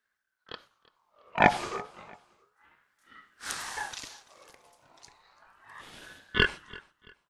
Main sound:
pig oink